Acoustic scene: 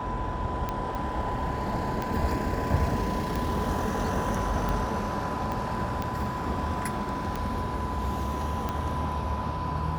street